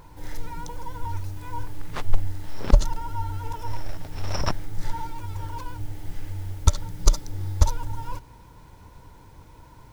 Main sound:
mosquito